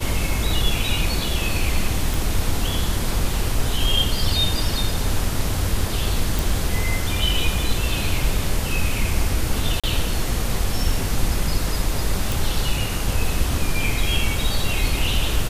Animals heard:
American Robin, Blue-headed Vireo, Hermit Thrush